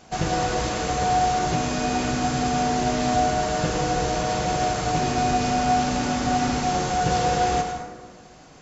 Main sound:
slide rail